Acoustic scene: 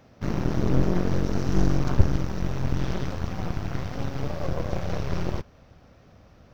residential area